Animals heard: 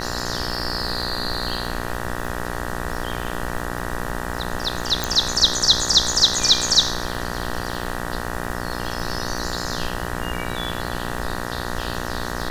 Chestnut-sided Warbler, Ovenbird, Pine Warbler, Red-eyed Vireo, Wood Thrush